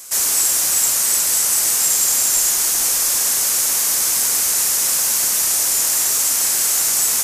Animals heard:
Golden-crowned Kinglet